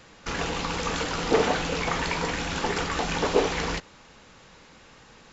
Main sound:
pump